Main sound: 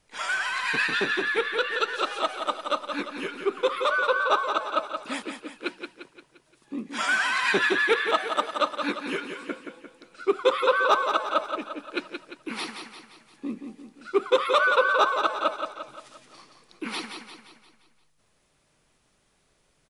laughter